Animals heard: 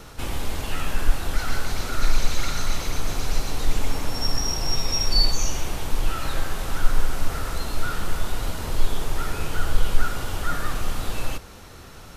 American Crow, American Robin, Black-throated Green Warbler, Eastern Wood pewee